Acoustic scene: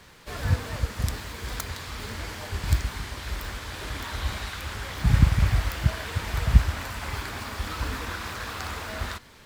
park